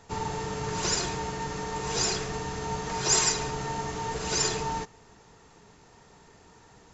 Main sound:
slide rail